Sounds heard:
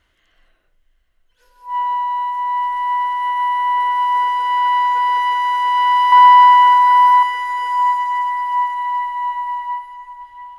wind instrument and woodwind instrument, musical instrument, music